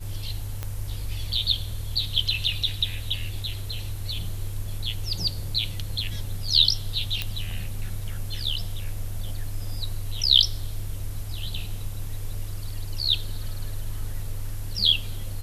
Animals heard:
Eurasian Skylark, Hawaii Amakihi